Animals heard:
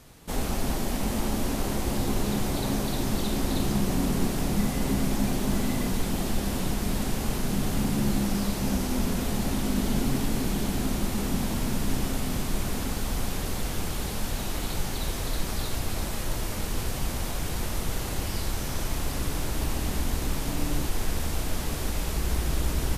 Black-throated Blue Warbler, Ovenbird